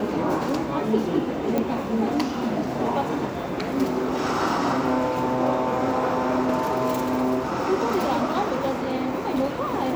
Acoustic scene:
subway station